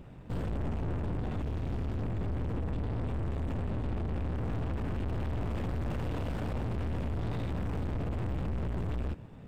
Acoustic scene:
bus